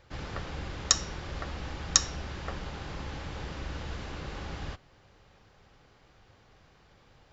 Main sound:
valve